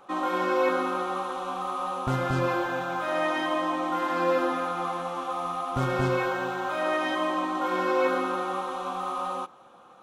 Mystery Loop #1
Mystery loop made in FL Studio.
2019.
movie, strings, mystery, soundtrack, church, choir, series, loop, game, sadness, sad, abandoned, synth, thriller, tragedy, cinematic, beat, orchestral, intro, film, dramatic, background, piano